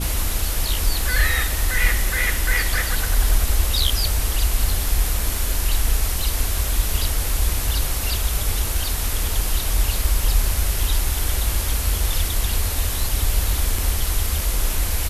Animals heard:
Erckel's Francolin, House Finch